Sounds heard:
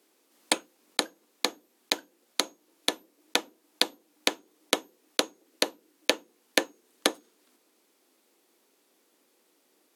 hammer, tools